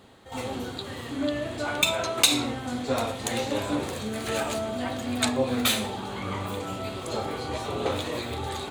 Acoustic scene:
restaurant